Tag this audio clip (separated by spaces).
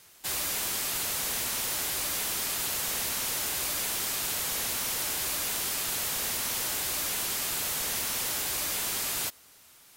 noise stereo